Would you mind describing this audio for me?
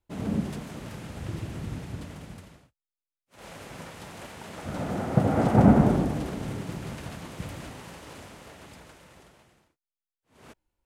Thunder - Rain - Metal Roof
Thunder during rain in July. There are sounds of drops on a metal roof.